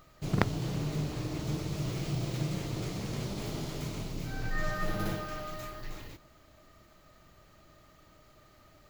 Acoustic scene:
elevator